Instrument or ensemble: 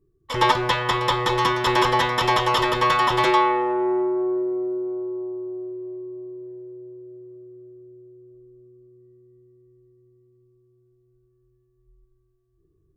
dan tranh